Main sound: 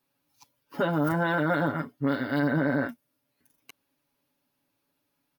laughter